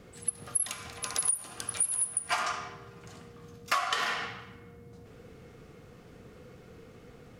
A 2 wheel hand truck rolled past microphone and put upright.
Recorded with AKG condenser microphone M-Audio Delta AP